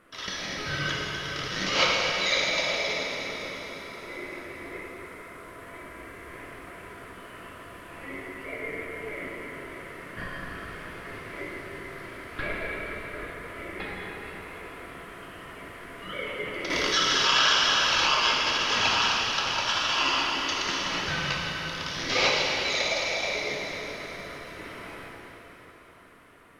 ag05aug2012 bpd1k 1third speed
Annas-Hummingbird, avian-acoustics, field-recording